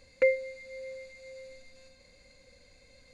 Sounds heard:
keyboard (musical), musical instrument, music